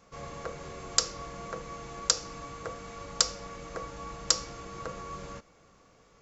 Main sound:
valve